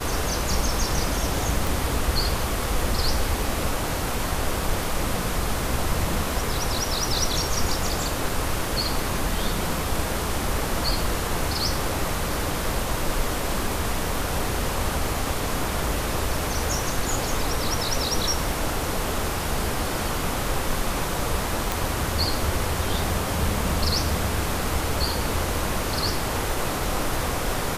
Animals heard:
Dusky Flycatcher, MacGillivray's Warbler, Wilson's Warbler